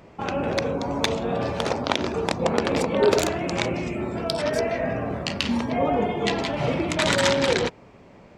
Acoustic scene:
cafe